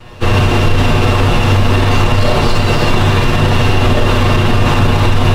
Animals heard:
Cabanis's Ground-Sparrow